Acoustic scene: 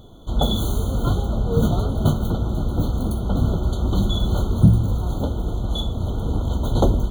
bus